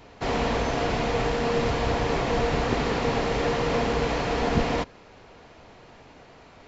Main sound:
fan